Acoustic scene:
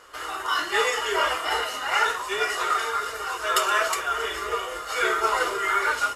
crowded indoor